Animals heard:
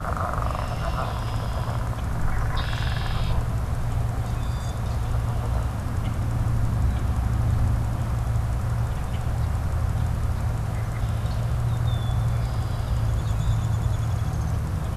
Common Grackle, Downy Woodpecker, Red-winged Blackbird, unidentified bird